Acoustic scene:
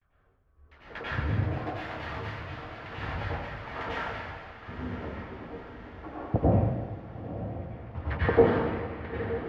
kitchen